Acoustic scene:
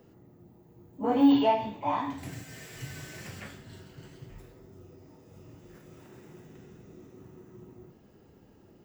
elevator